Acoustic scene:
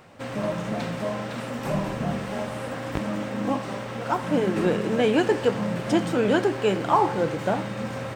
cafe